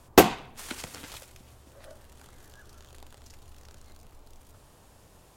This is the sound of attempting to uncork a bottle of champagne with a saber, but, after a few practice hacks that hit the glass neck of the bottle, accidentally cutting off the bottle at the neck. Champagne explodes out and drips onto the ground, which is grassy and dry. Recorded with a boom microphone onto a P2 card via a Panasonic HVX200 digital video camera.